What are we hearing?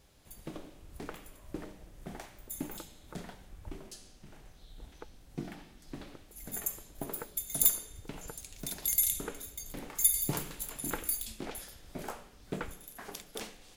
H4 - pasos con llaves
footsteps walking floor shoes keys keyring